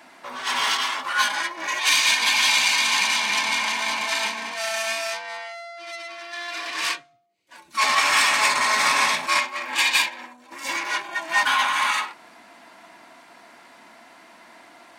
Dry Ice coming in contact with various metals makes for some seriously spooky sounds. Part of the Six Days of Sound Effects library.